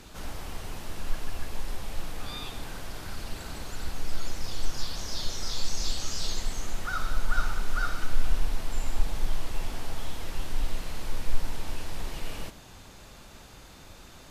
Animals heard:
American Crow, American Robin, Black-and-white Warbler, Blue Jay, Brown Creeper, Ovenbird, Pine Warbler